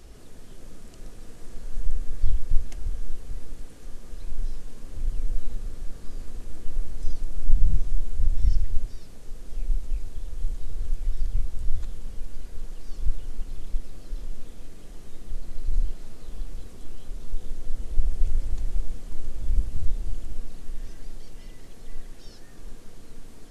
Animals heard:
Erckel's Francolin, Eurasian Skylark, Hawaii Amakihi